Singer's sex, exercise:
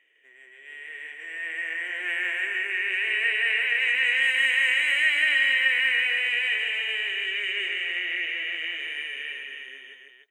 male, scales